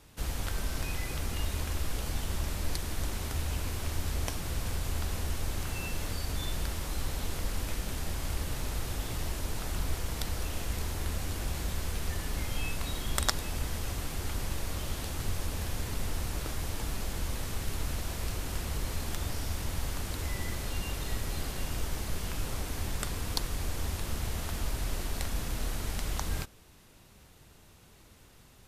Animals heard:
Black-throated Green Warbler, Hermit Thrush